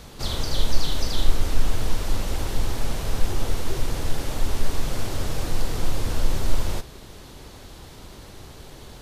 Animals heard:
Ovenbird